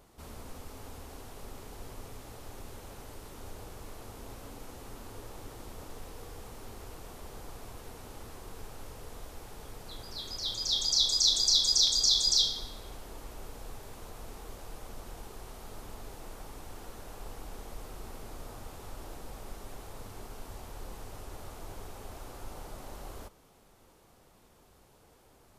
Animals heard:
Ovenbird